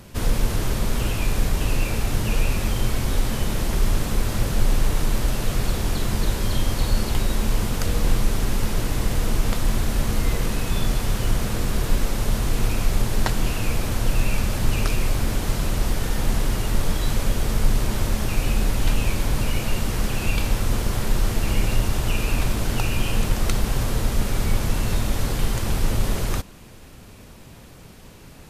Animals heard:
American Robin, Hermit Thrush, Ovenbird